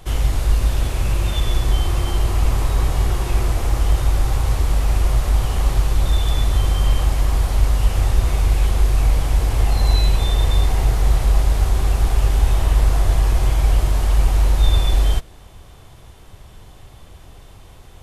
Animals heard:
Black-capped Chickadee